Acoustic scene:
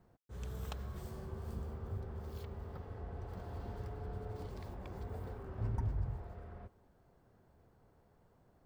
car